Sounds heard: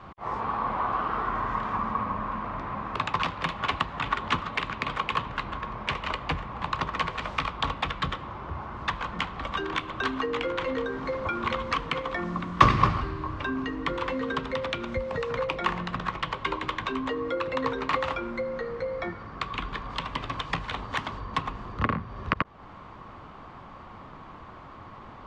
keyboard typing, phone ringing, window open close